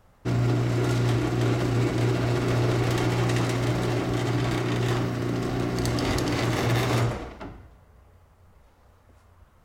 Opening my automatic garage door from the inside of garage, minus the sound of clicking the "open" button on remote.